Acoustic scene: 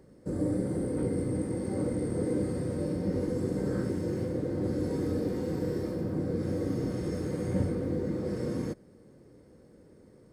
subway